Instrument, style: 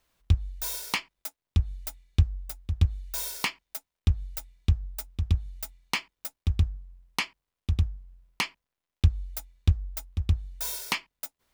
drum kit, funk